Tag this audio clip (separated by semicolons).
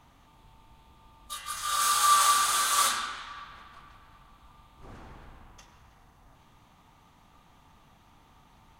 field-recording; grinder; poznan; noise; poland; courtyard; machine